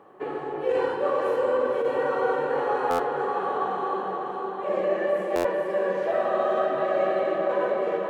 Church choir
A snippet of a Choir recording in a Reformal church. Vilnius, Lithuania.
Church, choir